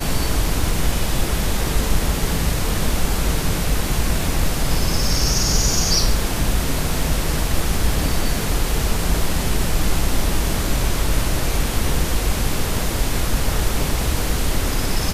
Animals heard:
Black-throated Green Warbler, Northern Parula